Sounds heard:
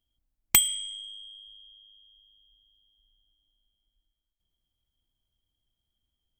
bicycle bell, alarm, bicycle, vehicle, bell